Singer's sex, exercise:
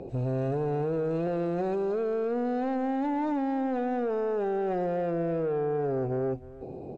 male, scales